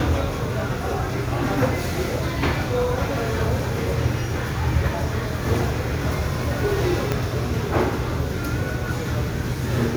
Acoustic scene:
restaurant